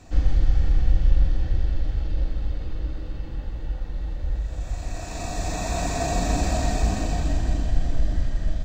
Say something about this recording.
Edited from Table Drums.